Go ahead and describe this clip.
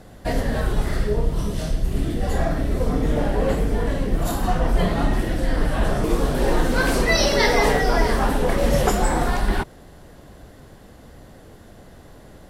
Restaurant Suzhou China
Restaurant ambiance in Suzhou, China.